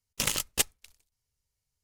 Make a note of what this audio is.
Scratching a piece of wood.